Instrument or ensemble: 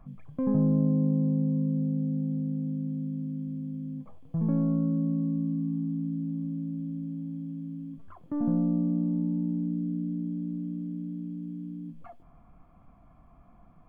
electric guitar